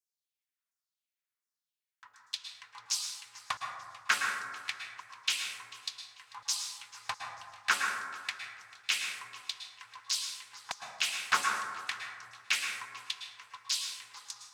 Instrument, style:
drum kit, rock